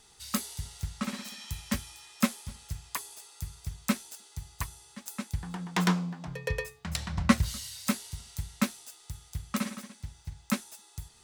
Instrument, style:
drum kit, latin